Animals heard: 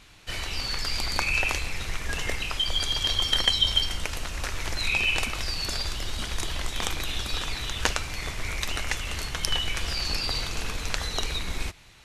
Apapane, Omao